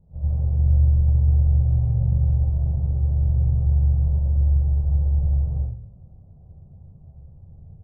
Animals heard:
Gray Catbird